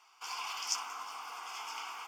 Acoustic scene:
restroom